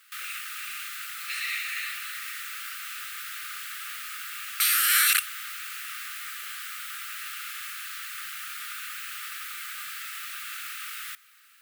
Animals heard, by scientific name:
Poecilimon sanctipauli